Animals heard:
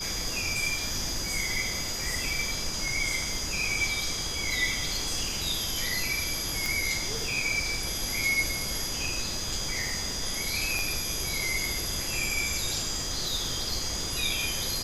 Amazonian Motmot, Amazonian Pygmy-Owl, Hauxwell's Thrush, unidentified bird